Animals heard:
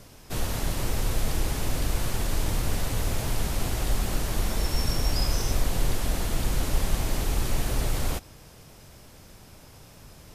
Black-throated Green Warbler